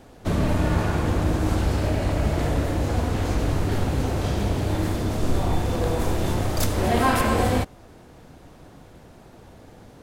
enviroment hospital
You can hear the environment of a Clínic Hospital corridor from Barcelona.